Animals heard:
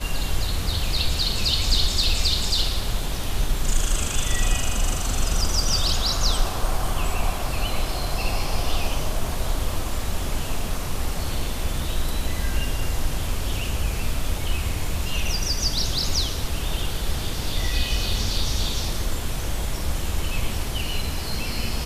American Robin, Black-throated Blue Warbler, Chestnut-sided Warbler, Eastern Wood pewee, Ovenbird, Red Squirrel, Wood Thrush